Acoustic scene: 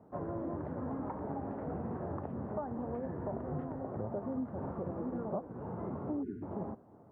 crowded indoor